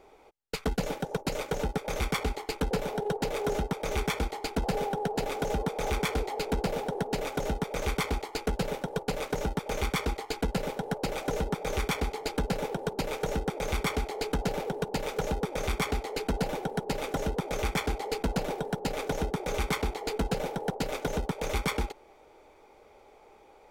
Digital Melt
ambient, bent, circuit, drums, roland